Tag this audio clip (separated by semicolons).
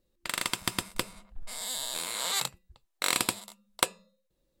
creaking; squeak